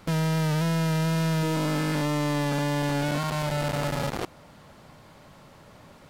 The Mute Synth can producce some unstable sounds.
Here is a mid pitch sound that starts OK but quickly breaks up.